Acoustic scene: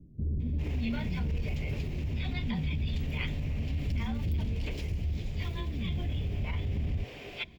bus